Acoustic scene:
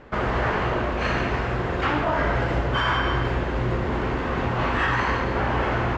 restaurant